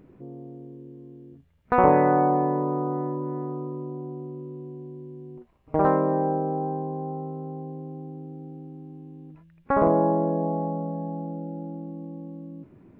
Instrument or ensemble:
electric guitar